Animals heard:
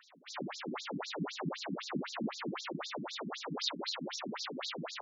Fox Sparrow